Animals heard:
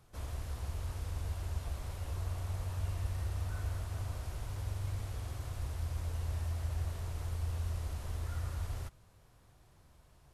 American Crow